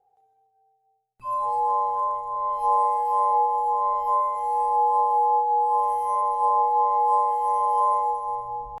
Magic Circle Long Ringing SFX
Great for magic circles in any game!
game-sound, magic, magical, magician, rpg, spell